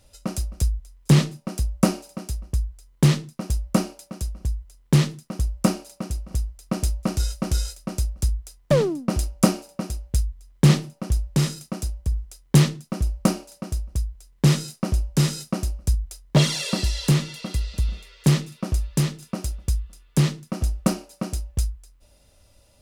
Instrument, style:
drum kit, middleeastern